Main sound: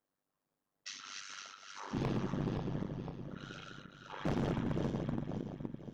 sigh